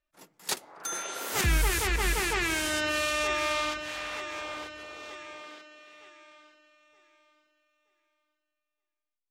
Has an airhorn for added epicness